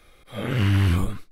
A low pitched guttural voice sound to be used in horror games, and of course zombie shooters. Useful for a making the army of the undead really scary.
Zombie, Evil, Talk, indiedev, Ghoul, Speak, Voice, videogame, gamedeveloping, games, game, arcade, Undead, Voices, indiegamedev, Vocal, gamedev, videogames, horror, Lich, gaming, Monster, sfx, Growl